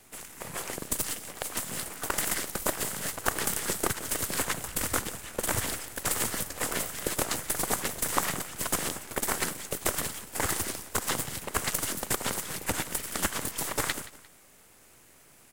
Snowshoeing on hard packed snow.
Two people snowshoeing on hard packed snow, one wearing neoprene snow pants.
File sounds much less compressed when downloaded.
Some intermediate wind sound and distant voices.
Recorded on an Olympus LS7 portable digital recorder.
snowshoes, footsteps, snowshoeing, marching, two-people, hard-pack, soldiers, mountain, field-recording, LS7, couple, hard-packed, walking, winter, snow